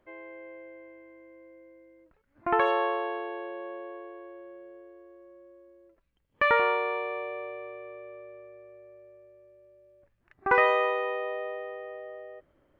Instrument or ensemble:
electric guitar